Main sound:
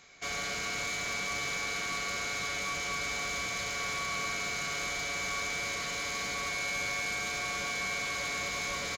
pump